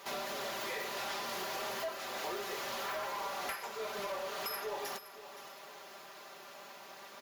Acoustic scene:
restaurant